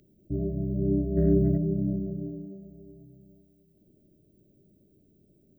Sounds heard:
organ, keyboard (musical), musical instrument, music